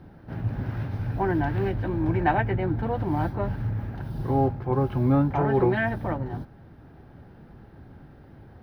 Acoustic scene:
car